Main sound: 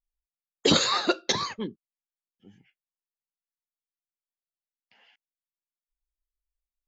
cough